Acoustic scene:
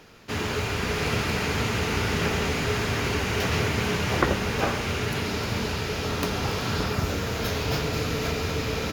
kitchen